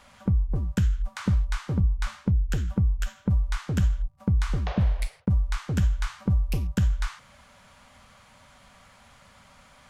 flipside-techno-05
A techno loop with something that sounds like a brushed synthetic snare, claps and finger snaps and funky kicks added.
techno, spaced, loop